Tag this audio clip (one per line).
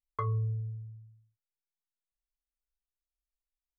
percussion
instrument
marimba
wood